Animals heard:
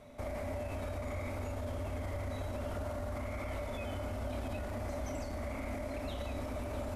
American Robin, Gray Catbird